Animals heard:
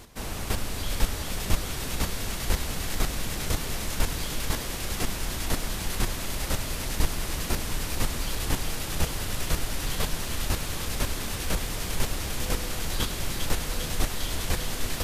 Yellow-bellied Flycatcher